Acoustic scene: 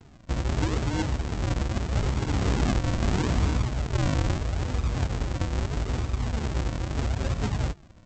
crowded indoor